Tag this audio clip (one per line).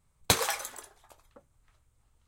bottle-breaking
heavy
liquid-filled
bottle-smash